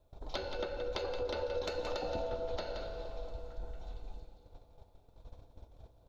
Shaking Gate (slowed)
Shaking a metal chain link gate. SonyMD (MZ-N707) Slowed down in Sound Forge to sound BIGGER.